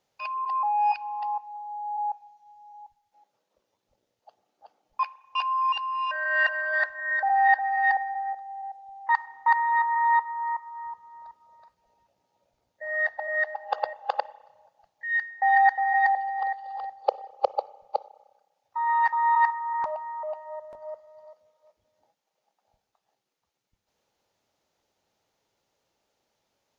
ambient with micro contact
kaoos, contact, ambient, submarine, micro